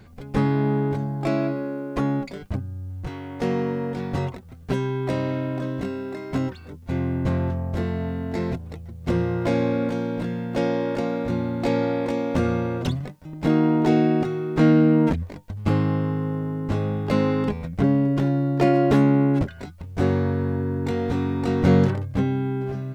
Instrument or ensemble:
acoustic guitar